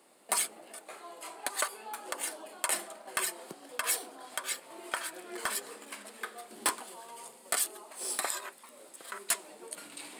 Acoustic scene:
kitchen